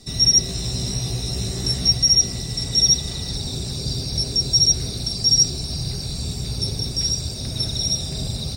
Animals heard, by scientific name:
Xenogryllus marmoratus